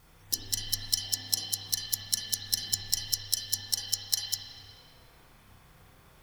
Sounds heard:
clock, mechanisms